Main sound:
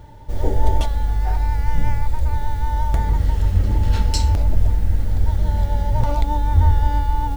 mosquito